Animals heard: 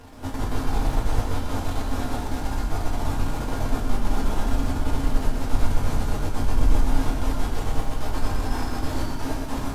Black-capped Chickadee, Black-throated Green Warbler, Ovenbird